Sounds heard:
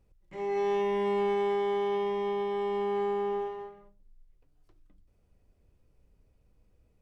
bowed string instrument, musical instrument, music